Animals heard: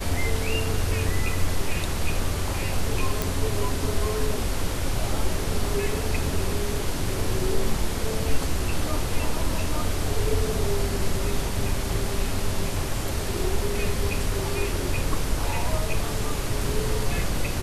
Yellow-backed Oriole